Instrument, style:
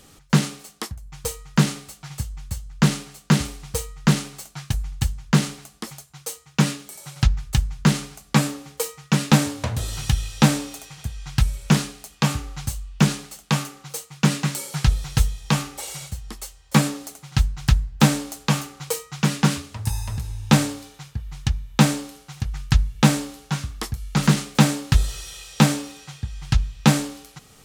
drum kit, rock